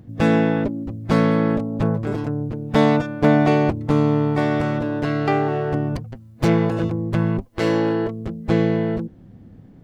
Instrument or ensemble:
acoustic guitar